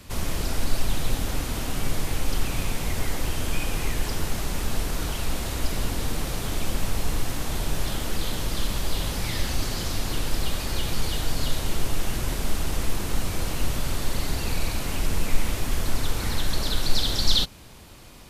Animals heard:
Chestnut-sided Warbler, Mourning Warbler, Ovenbird, Pine Warbler, Rose-breasted Grosbeak, Veery